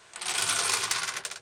YVONNE Dominoes
The sound of dominoes falling.